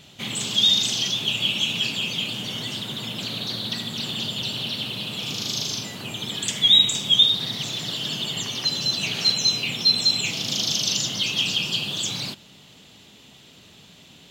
Test recording of forest ambiance with lots of birds singing (Warbler, Serin, Blackbird, Cuckoo, Azure-winged Magpie, among others), with a Great Tit in foreground and some distant voices. Audiotecnica BP4025 into Sound Devices Mixpre-3. Recorded near Hinojos (Huelva Province, S Spain).
gear, Great-tit, birds, spring, south-spain, nature, field-recording, forest